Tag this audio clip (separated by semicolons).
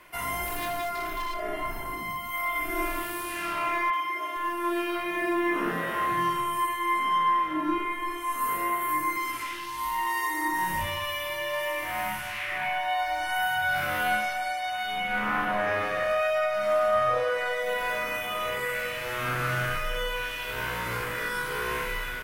synthesized; blues; guitar; rock; psychedelic; time-stretched; Zebra; metal; electric